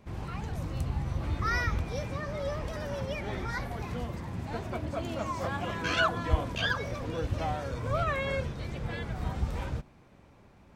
VA State Fair # 4 (Walk Through Crowd)
Random bits of conversation, screaming children, etc.
crowd, fair, state, virginia